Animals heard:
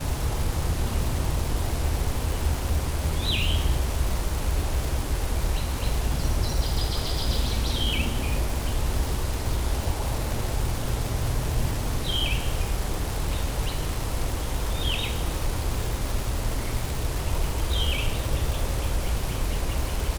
Great Crested Flycatcher, Yellow-throated Vireo